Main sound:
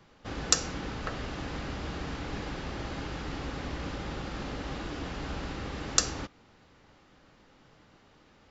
valve